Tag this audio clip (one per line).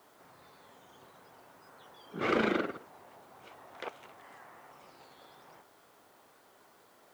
horse
field-recording
animal
snort